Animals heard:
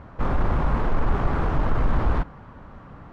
Ovenbird